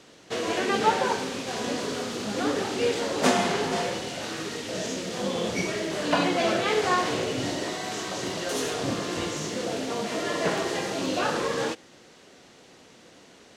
After lunchtime at Cocineria de Dalcahue
After lunchtime you can hear plates being washed, the local radio now stands out from a much reduced crowd. Few people eating.
Recorded on a MixPre6 with LOM Usi Pro microphones.
ambience, chiloe, cocineria, cutlery, dalcahue, food, mercado, restaurant, usi-pro